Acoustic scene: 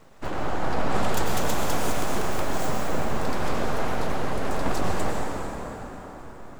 subway station